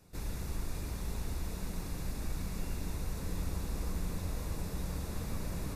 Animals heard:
Hermit Thrush, Red Crossbill